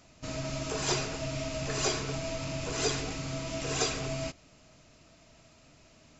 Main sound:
slide rail